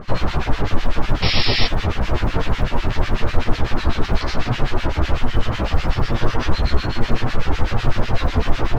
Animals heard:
Black-throated Green Warbler